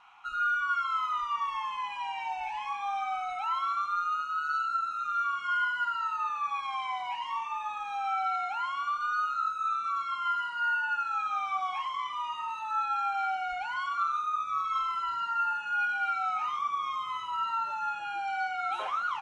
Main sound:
siren